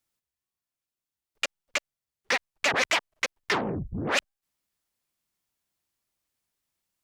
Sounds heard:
scratching (performance technique), musical instrument, music